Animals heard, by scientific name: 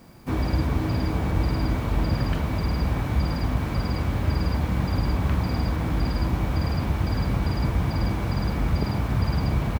Gryllus bimaculatus